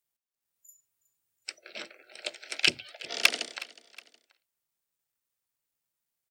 Desbloqueo Puerta G5
Grabacion de efecto al desbloquear y abrir una puerta de madera grande. Microfono piezoelectrico ubicado a 40 cm de la cerradura principal
Efecto, Llaves, Madera, Puerta